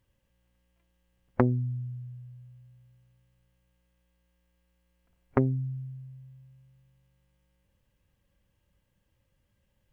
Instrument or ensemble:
electric guitar